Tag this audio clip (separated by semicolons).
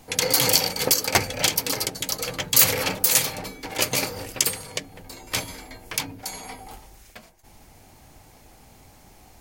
clothes; clothing; hanger; jangle; metal